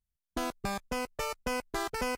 short sound : 2seconds
sound cut with Audacity, then i did change the speed of the sound, i did put the scroll to 20.
loop, sound, music, short